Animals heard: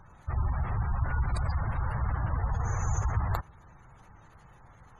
Blue-winged Warbler